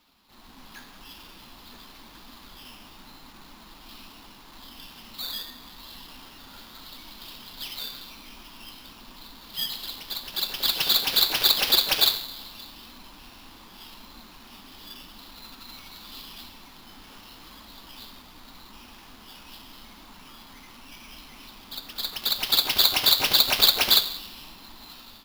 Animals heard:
Black-capped Chickadee, Black-throated Blue Warbler, Blue-headed Vireo, Eastern Wood pewee, Hermit Thrush, Ovenbird, Red-eyed Vireo, Rose-breasted Grosbeak, Scarlet Tanager